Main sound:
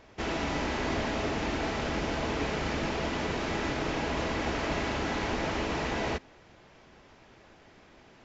fan